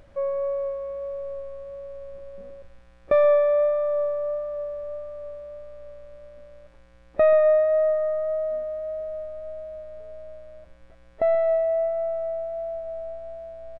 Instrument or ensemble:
electric guitar